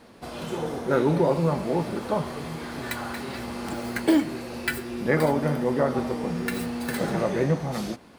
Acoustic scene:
crowded indoor